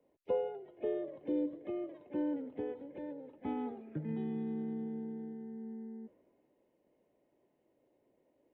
short guitar transitions descending
Recorded with Epiphone sheraton II pro into a Mixpre 6 via DI box, cleaned up and effects added.
descending, electric, guitar, riff